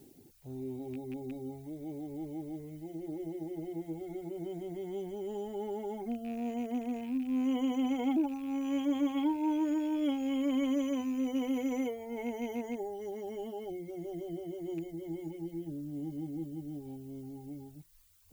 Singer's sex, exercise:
male, scales